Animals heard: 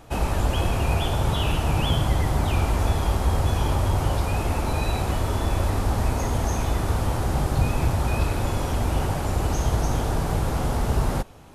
Baltimore Oriole, Scarlet Tanager, Tufted Titmouse